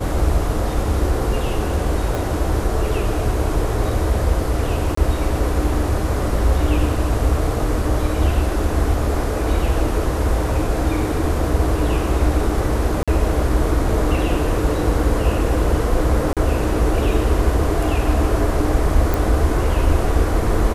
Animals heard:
American Robin